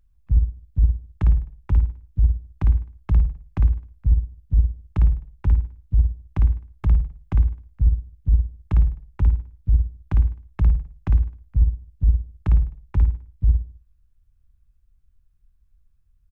Experimental Kick Loops (13)
A collection of low end bass kick loops perfect for techno,experimental and rhythmic electronic music. Loop audio files.
drum-loop, percs, end, bass, BARS, 4, groovy, sound, groove, kick, rhythm, drum, 120BPM, 2BARS, Low, Techno, loop, dance, beat, rhythmic, percussion-loop, design